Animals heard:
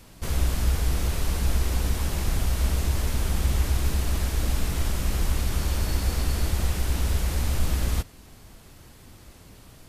Dark-eyed Junco